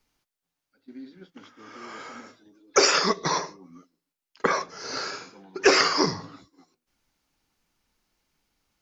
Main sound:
cough